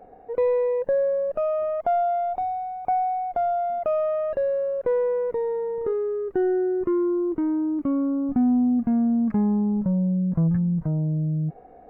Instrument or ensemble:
electric guitar